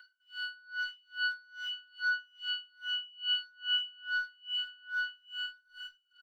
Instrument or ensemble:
oboe